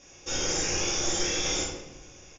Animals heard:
Buff-breasted Wren, Hauxwell's Thrush